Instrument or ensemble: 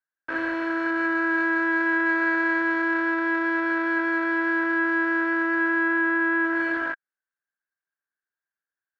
violin